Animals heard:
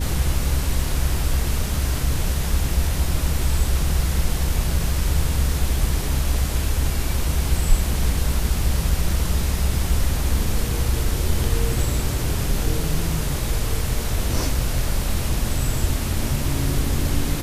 Brown Creeper